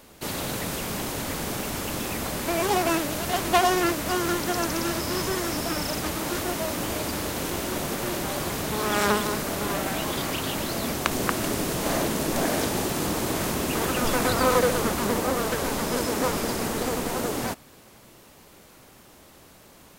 Sandwasps (Bembix) flying close to the ground on a windy day, birds in background. Rycote windshield > Sennheiser K6-ME62+K6-ME66 > Shure FP24 > iRiver H120. Unprocessed / Avispas volando muy cerca del suelo un día de mucho viento